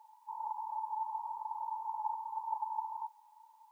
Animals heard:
Ovenbird